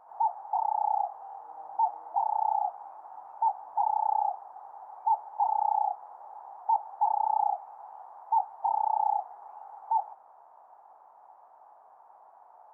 Cape turtle dove cooing
The call of a Cape turtle dove that was perched in a tree.